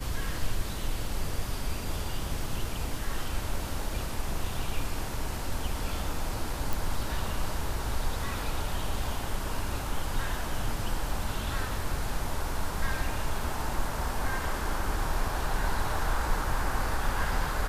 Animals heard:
American Crow, Broad-winged Hawk, Red-eyed Vireo